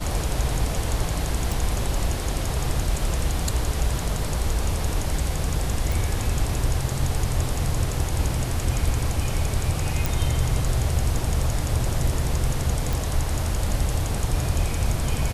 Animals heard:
American Robin, Wood Thrush